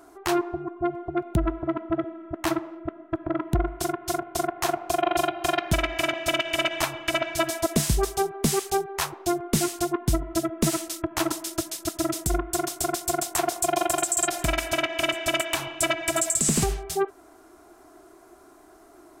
Stepy Loop
a quick demo like hip hop or trip hop